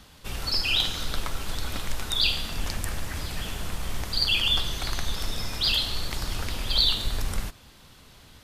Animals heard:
American Crow, American Robin, Indigo Bunting, Red-eyed Vireo